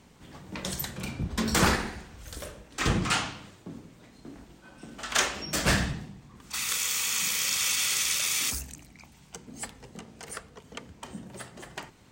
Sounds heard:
door open close, footsteps, running water